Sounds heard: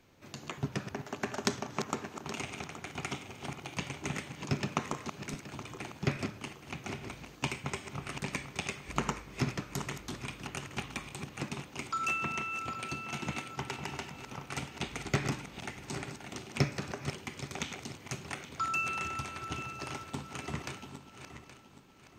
keyboard typing, phone ringing